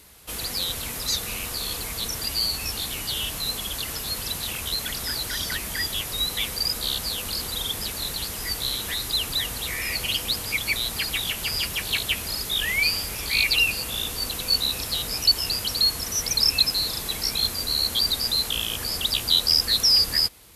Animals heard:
Chinese Hwamei, Eurasian Skylark, Hawaii Amakihi